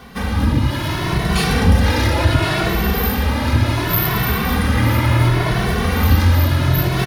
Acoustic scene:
residential area